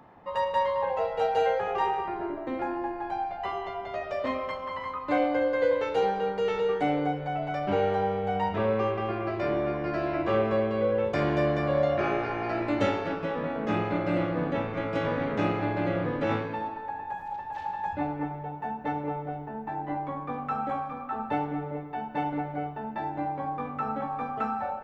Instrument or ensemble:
solo piano